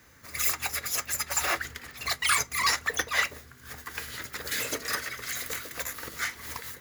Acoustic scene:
kitchen